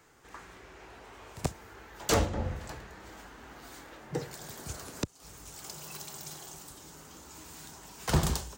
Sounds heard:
door open close, running water